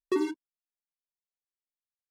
GUI Sound Effects 059
GUI Sound Effects